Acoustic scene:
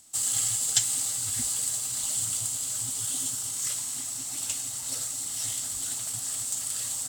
kitchen